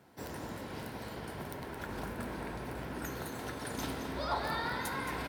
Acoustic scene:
park